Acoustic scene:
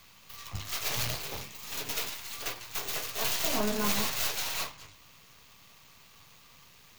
elevator